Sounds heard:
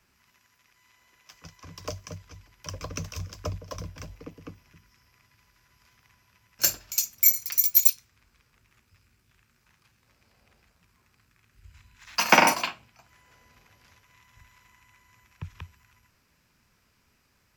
keyboard typing, keychain